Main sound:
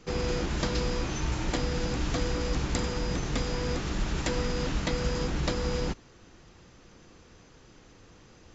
slide rail